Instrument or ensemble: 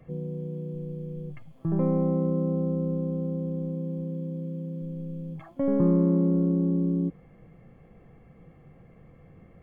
electric guitar